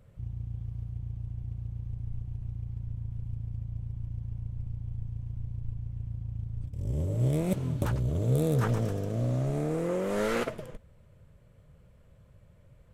Subaru Impreza STI start from idling